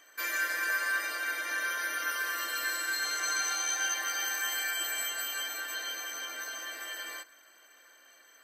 Ambience, Wind Chimes, A
Then I added some extra reverb and EQ'd out the bass in Audacity and this is the result. I'll never have a use for it, so perhaps someone else will.
An example of how you might credit is by putting this in the description/credits:
Originally edited using "Paul's Extreme Sound Stretch" Software and Audacity on 31st August 2016.
ambience, soundscape, chimes, unicorns, calm, bright, paulstretch, wind, chime, rainbows, magic, background, stretch, ambiance, sparkling, sparkle, shimmering, shimmer, paul